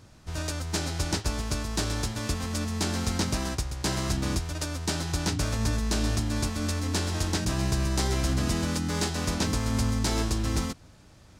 11172013 dblSpd organDrums
I have no real memory of making this recording from 2013 but I recognized the theme from other sound files I've uploaded and so I decided this recording would fit in well here.
Recording using the DM-1 iOS app and the Alesis QS8, played back at double speed.